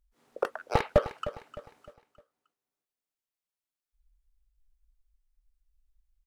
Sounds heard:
crushing